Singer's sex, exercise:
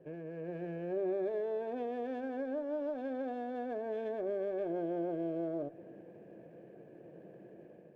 male, scales